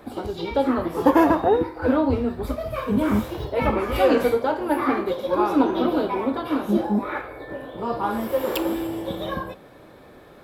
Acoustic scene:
crowded indoor